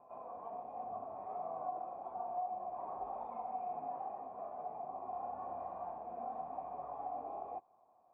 140812 Vienna CafeZentral R
4ch surround recording of the interior of the Café Zentral in Vienna/Austria. It is breakfast time, and visitors of all nations are seated in this famous establishment for coffee, pastry etc, talking and clattering loudly, filling the warm and rich acoustic space with life.
Recording conducted with a Zoom H2.
These are the REAR channels, mics set to 120° dispersion.
ambience, Austria, busy, caf, cafe, city, clatter, crowd, eating, field-recording, food, hall, interior, people, restaurant, surround, talking, urban, Vienna, Wien